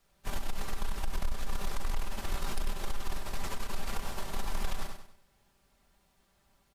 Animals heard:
Hermit Thrush